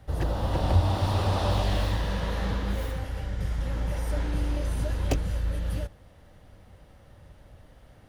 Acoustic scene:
car